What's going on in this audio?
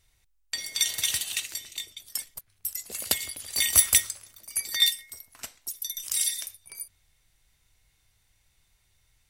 Rain vidrio
glasses, falling, glass